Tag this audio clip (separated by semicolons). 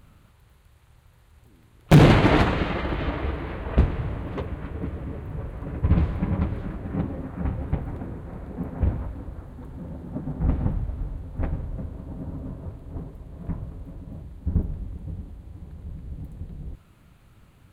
field-recording; thunder; binaural; storm